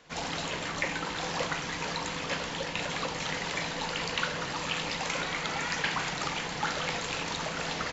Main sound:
pump